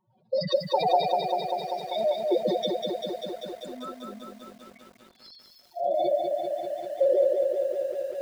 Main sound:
throat clearing